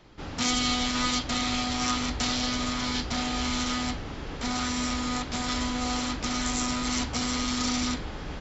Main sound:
slide rail